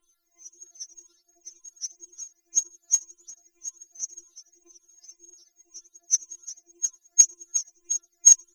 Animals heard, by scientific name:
Gryllodinus kerkennensis